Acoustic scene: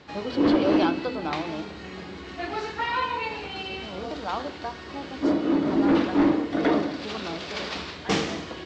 restaurant